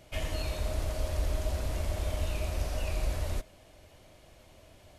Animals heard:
Veery